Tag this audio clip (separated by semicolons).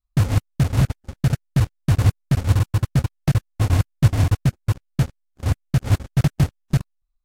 broken; electronic; noise